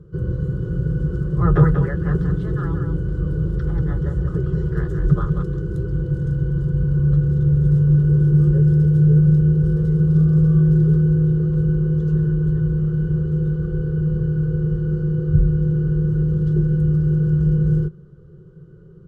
Joined in progress: Pre-flight instructions are given on a commercial flight.